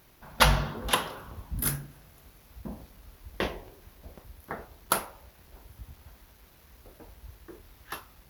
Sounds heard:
door open close, footsteps, light switch